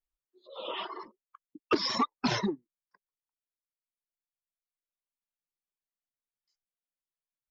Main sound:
cough